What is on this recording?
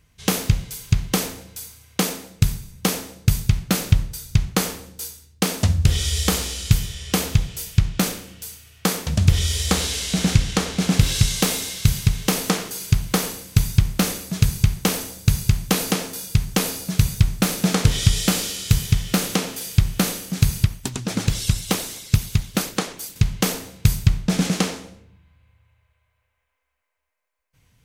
Hard hitting rock drums 140 bpm.